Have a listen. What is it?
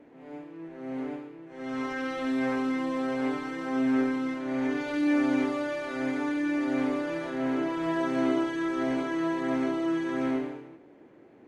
string with main theme